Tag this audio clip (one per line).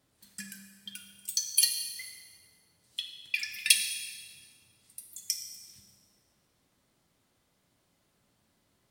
bottle
liquor
slosh
sloshing